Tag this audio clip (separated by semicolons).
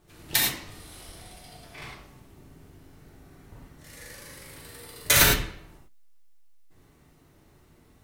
Close; Door; Metal; Open